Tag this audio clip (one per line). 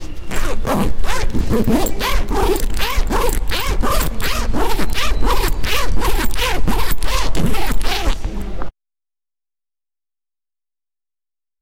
Sound
Window
Open
Library